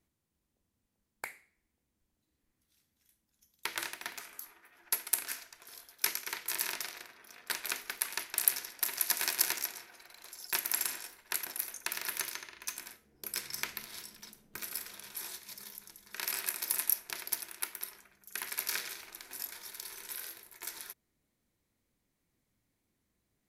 raw recording of goofing around with pins on a wooden desk